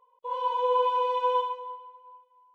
You obtained the Holy Grail! Short choir for short holy moments.
aaah, aah, ah, artefact, choir, holy, sacred